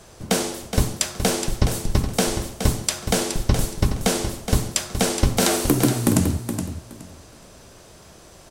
Funky rock/hip hop beat with rim clicks.